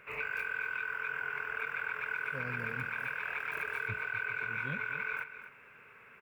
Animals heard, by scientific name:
Gryllotalpa gryllotalpa